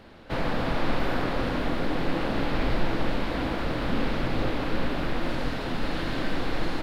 porto 22-05-14 10am sea recorded from a distance
Breaking waves recorded from a 100m distance. Some engines and birds can be heard
atlantic, beach, binaural, field-recording, ocean, rock, sand, sea, sea-side, spring, storm, surf, tide, water, wave, waves, wind